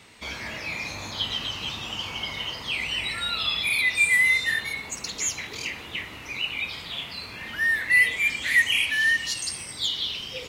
Birds - Urban 5am UK
Early morning (5am) birdsong in urban back garden. Some distant traffic sounds can be heard. UK, East Anglia. Recorded on Zoom H2.